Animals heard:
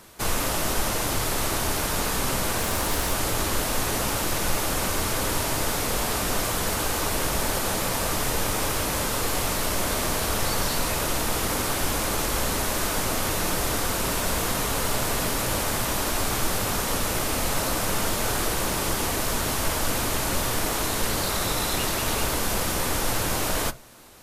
Fox Sparrow